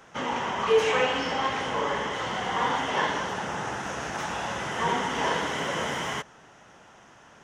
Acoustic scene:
subway station